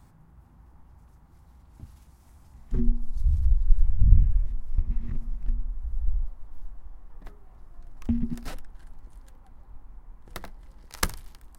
Tearing rotten wood
This is me in the garden tearing away rotten wood from my fence before fitting in new wood pieces.
Recorded with a Zoom H1.
rotten, tearing, breaking, rotten-wood, squeaking, creaking, cracking, wood, snapping, destroying